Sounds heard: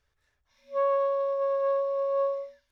wind instrument and woodwind instrument, musical instrument, music